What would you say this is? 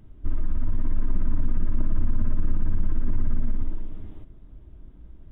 Monster Exhale
monster, creature, fantasy, exhale